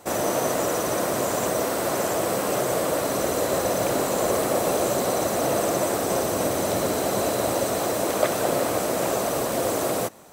GRILLOS OMAN
Night has fallen over the impressive Khor Rori arceological site in Dhofar, Oman. (Mono 48-24; Rode NTG-2 Shotgun Mic/PMD 660 Marantz Portable Recorder.)
ambience, crickets, night